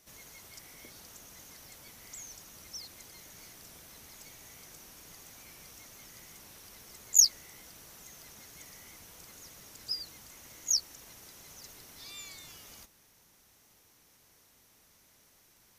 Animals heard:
Black-winged Lapwing